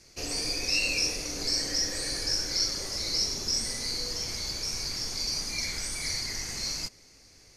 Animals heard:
Black-faced Antthrush, Buff-throated Woodcreeper, Spot-winged Antshrike